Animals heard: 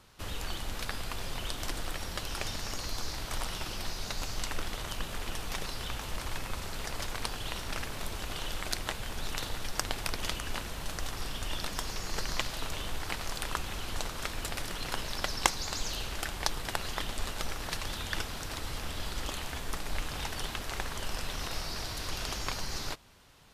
Chestnut-sided Warbler, Red-eyed Vireo